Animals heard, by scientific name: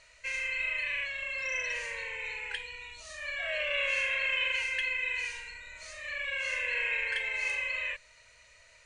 Adenomera diptyx, Leptodactylus podicipinus, Physalaemus albonotatus